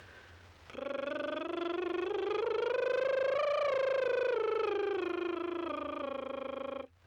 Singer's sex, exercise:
female, scales